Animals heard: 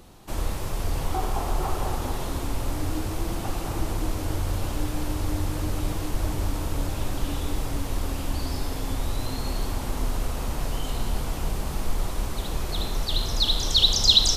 Blue-headed Vireo, Eastern Wood pewee, Ovenbird